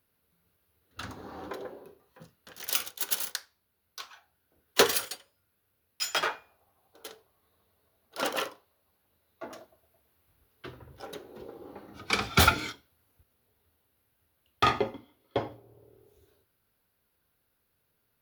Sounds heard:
cutlery dishes, wardrobe drawer open close